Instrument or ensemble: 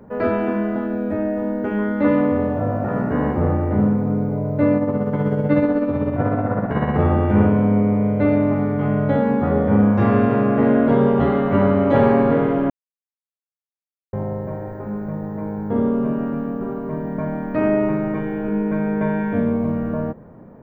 solo piano